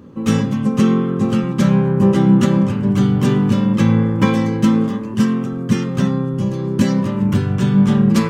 Acoustic Fun
This sound contains 2 chord patterns played on a classical nylon guitar.
clean, open-chords